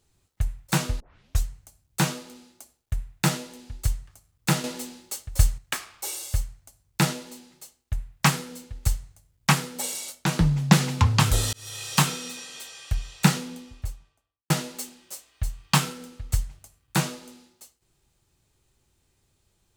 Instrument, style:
drum kit, soul